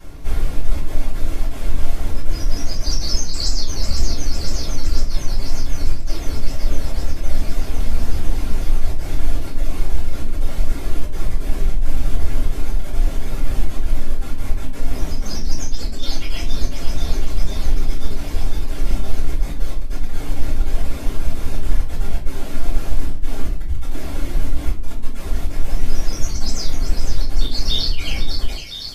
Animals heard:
Chestnut-sided Warbler, Mourning Warbler